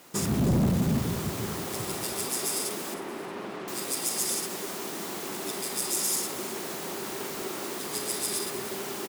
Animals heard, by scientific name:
Chorthippus dorsatus